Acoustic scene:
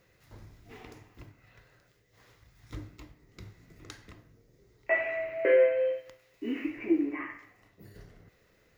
elevator